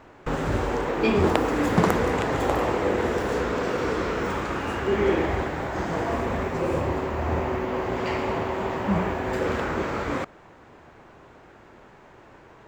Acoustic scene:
elevator